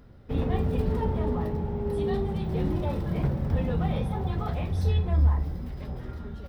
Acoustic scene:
bus